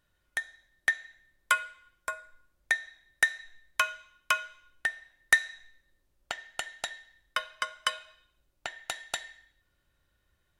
Kitchen Pot 02
This recording is from a range of SFX I recorded for a piece of music I composed using only stuff that I found in my kitchen.
Recorded using a Roland R-26 portable recorder.
Kitchen, Percussion, Cooking, Indoors, Home, Household, Foley, House